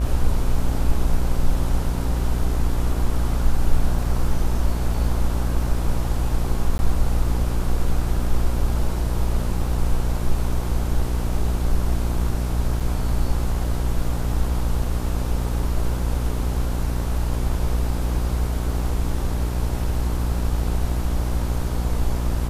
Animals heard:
Black-throated Green Warbler